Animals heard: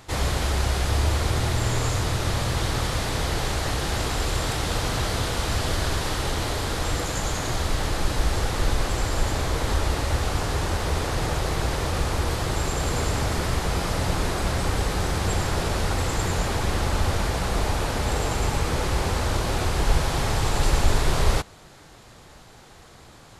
Black-capped Chickadee